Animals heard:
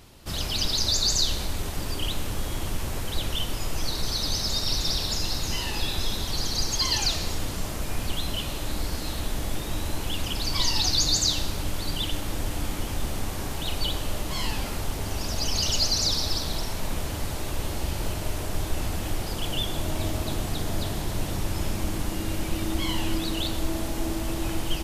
Chestnut-sided Warbler, Eastern Wood pewee, Indigo Bunting, Ovenbird, Red-eyed Vireo, Yellow-bellied Sapsucker, Yellow-rumped Warbler